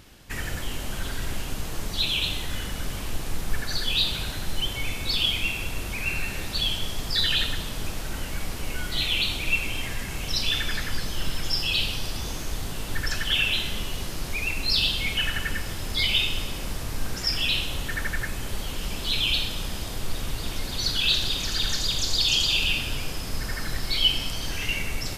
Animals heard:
American Robin, Black-throated Blue Warbler, Black-throated Green Warbler, Ovenbird, Pine Warbler, Red-eyed Vireo, Wood Thrush